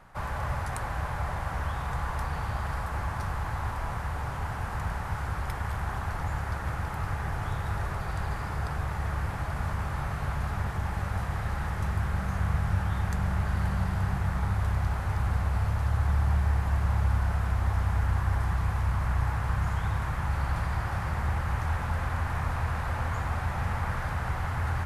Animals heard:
Eastern Towhee